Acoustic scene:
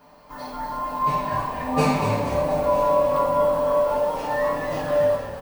elevator